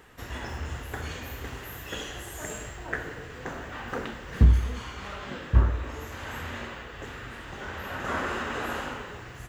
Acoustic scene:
restaurant